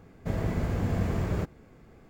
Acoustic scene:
subway